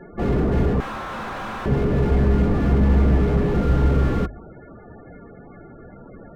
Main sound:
fan